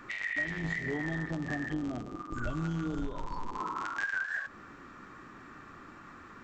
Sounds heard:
speech, human voice